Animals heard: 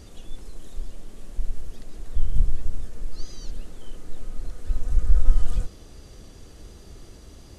Hawaii Amakihi